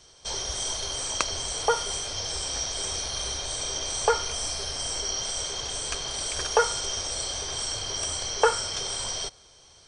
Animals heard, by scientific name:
Boana faber